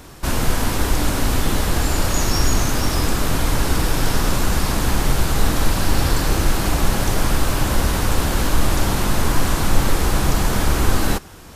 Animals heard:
Brown Creeper